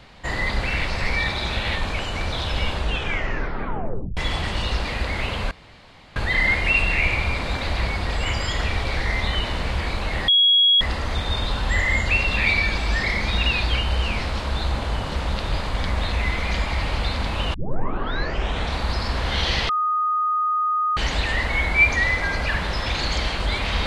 in the park1
Background noises from a municipal park, bird noises and distant car noises. This was recorded on MD with two Sennheiser ME 102 mic capsules worn as binaural microphones.